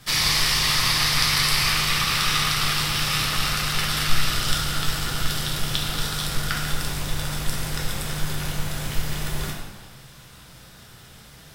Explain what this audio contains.
Raw audio of a 330ml Pepsi can being opened. The initial fizz after opening is also present.
An example of how you might credit is by putting this in the description/credits:
The sound was recorded using a "H1 Zoom recorder" on 14th April 2017.